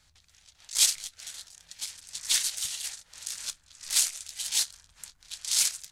Shakes recorded at different intensity and rythm.
percussive, rhythm, shakes, shaking